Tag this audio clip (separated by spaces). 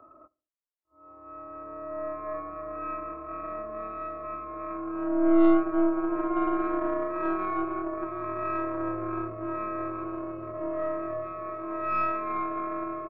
Zebra glassy metallic synthesized soundscape